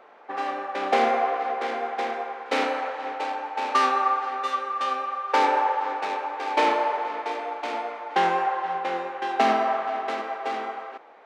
Back, Ground, Maj
Tape-fodder, mangled atmospherics, musical.
misaligned, musical, snippet, tape-fodder, warbled